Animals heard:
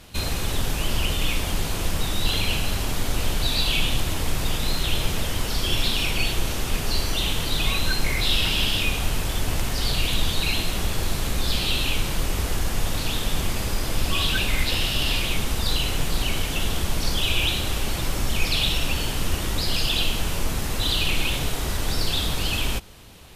Black-throated Green Warbler, Eastern Wood pewee, Red-eyed Vireo, Red-winged Blackbird